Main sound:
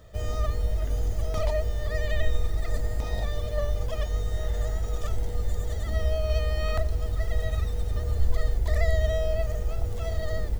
mosquito